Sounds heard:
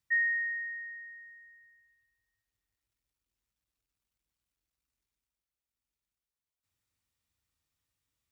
piano, keyboard (musical), musical instrument, music